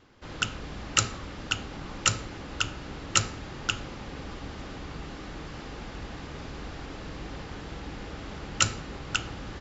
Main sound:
valve